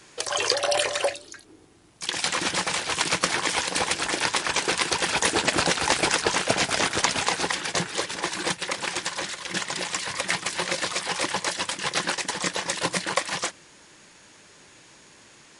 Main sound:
drip